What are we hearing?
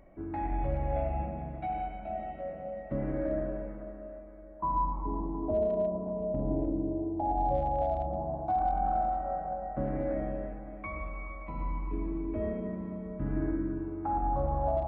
140bpm or 70bpm will work.
Other Remixes of this loop -
Ambiance, Ambient, Atmosphere, Music, Piano, Soundtrack